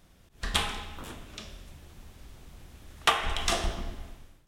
Door open and close recorded in 1 meter distance
MD Sony recorded with Sony MD Stereorecoder
Fieldrecorder, Feldaufnahme, Atmos, Ambi, atmosphere, Atmosphäre, Sony Microfons Mikrofone, Sony MD Recorder